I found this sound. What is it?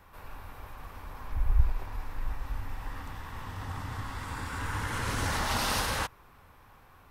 cars passing close by wet road
field recording from roadside with cars passing by from left and right.tires on a wet pavement
wetfield-recording, roadside, passing, automobiles, tires